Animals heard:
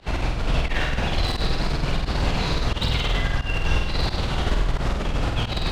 Pine Warbler, Red-eyed Vireo, Veery, Wood Thrush